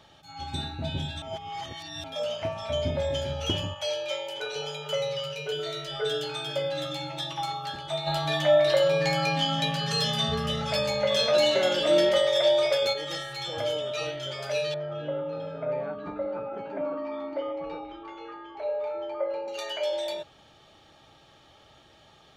Bwana Kumala warmup
University of North Texas Gamelan Bwana Kumala during warmup in the practice room. Recorded in 2006.
bali, gamelan